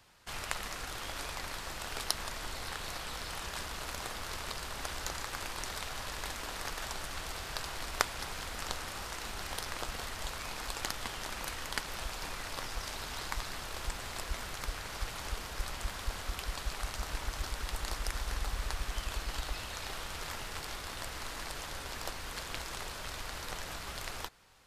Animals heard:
Mourning Warbler